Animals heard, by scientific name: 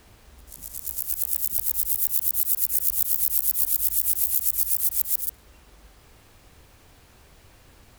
Chorthippus corsicus